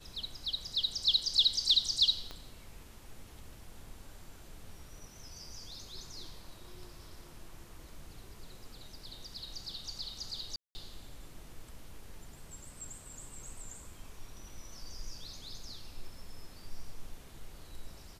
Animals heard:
Black-and-white Warbler, Black-throated Blue Warbler, Black-throated Green Warbler, Chestnut-sided Warbler, Ovenbird